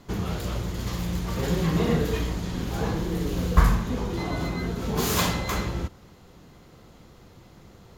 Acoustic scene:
restaurant